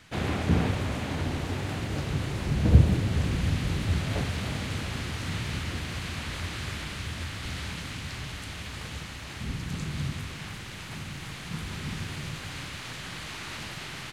Several thunders with light rain.